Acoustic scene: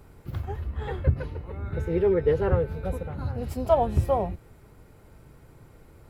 car